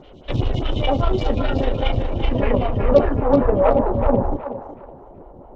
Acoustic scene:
bus